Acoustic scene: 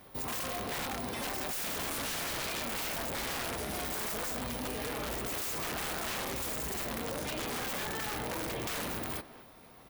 cafe